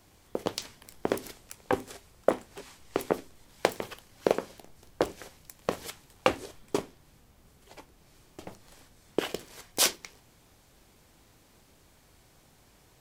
lino 07b leathersandals shuffle threshold
Shuffling on linoleum: leather sandals. Recorded with a ZOOM H2 in a basement of a house, normalized with Audacity.
footstep, footsteps, step, steps, walk, walking